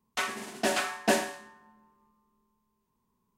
Snare drum fill for reggae sampling.
Recorded using a SONY condenser mic and an iRiver H340.
snare, drum, fill, reggae